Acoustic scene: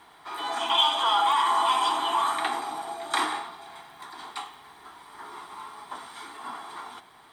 subway